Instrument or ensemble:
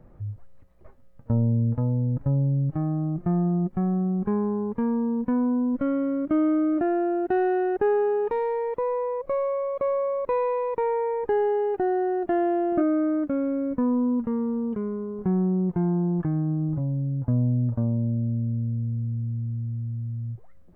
electric guitar